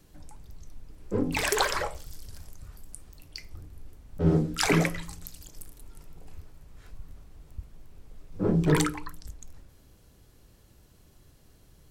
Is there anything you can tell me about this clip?
Wasser - Badewanne voll, Bewegung
Filled bathtub with movement sounds
bathtub, field-recording, filled, movement